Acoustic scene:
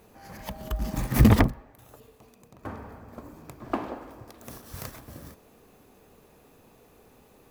elevator